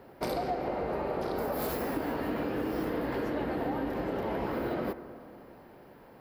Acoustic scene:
crowded indoor